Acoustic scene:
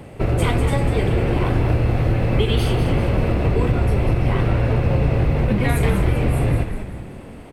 subway